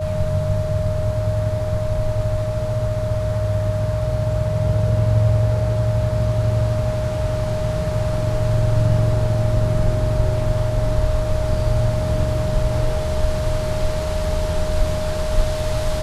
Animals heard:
unidentified bird